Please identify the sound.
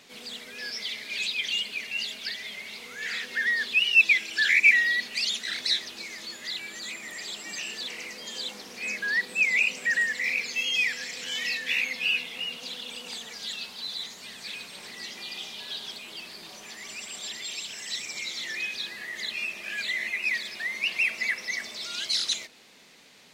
20170501 blackbird.inspired
Blackbird melodious song. Primo EM172 capsules inside widscreens, FEL Microphone Amplifier BMA2, PCM-M10 recorder
birds, birdsong, field-recording, forest, nature, spring